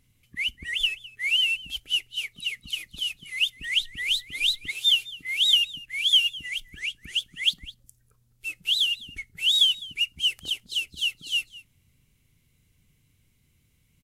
Just a man whistling like a bird.